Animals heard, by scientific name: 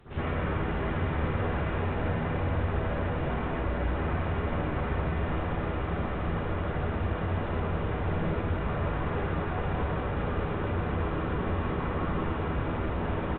Tettigonia cantans